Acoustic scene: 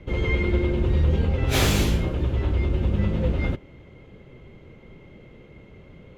bus